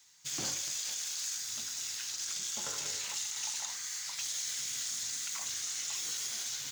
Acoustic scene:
kitchen